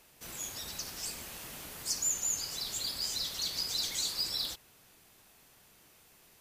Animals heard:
Red-faced Crombec